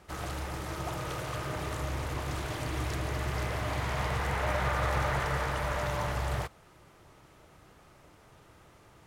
Brook with village atmosphere
Countryside atmosphere. Brook and barking dogs. Motorcycle in a background. Recorded with Zoom H6 MS capsule.
brook, dogs, river, village